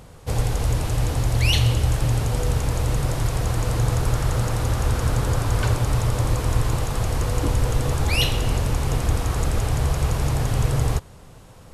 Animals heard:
Great Crested Flycatcher